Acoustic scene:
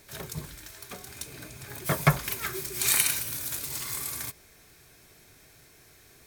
kitchen